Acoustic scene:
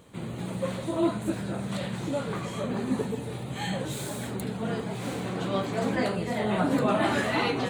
restaurant